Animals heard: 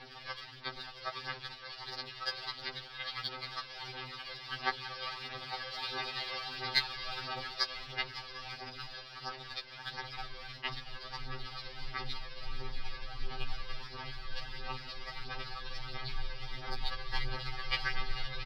Yellow-rumped Warbler